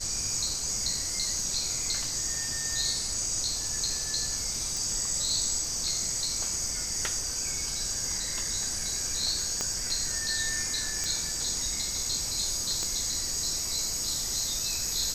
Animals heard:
Cinereous Tinamou, Hauxwell's Thrush